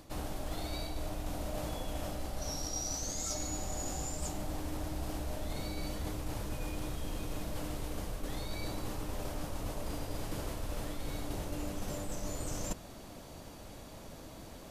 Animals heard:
Barred Owl, Blackburnian Warbler, Hermit Thrush